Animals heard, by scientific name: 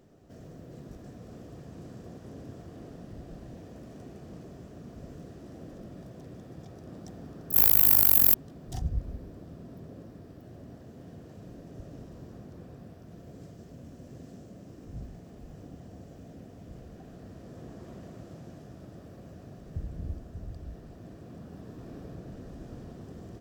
Platycleis escalerai